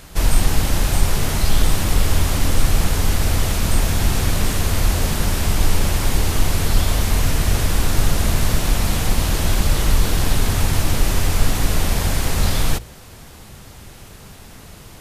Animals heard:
Ovenbird, Yellow-bellied Flycatcher